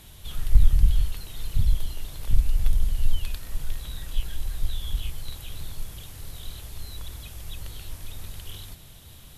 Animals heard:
Erckel's Francolin, Eurasian Skylark, Hawaii Amakihi